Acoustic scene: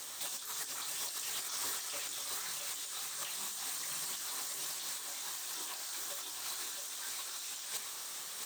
restroom